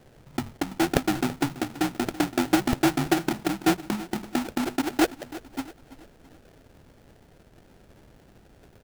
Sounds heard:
bathtub (filling or washing), gurgling, domestic sounds and home sounds, water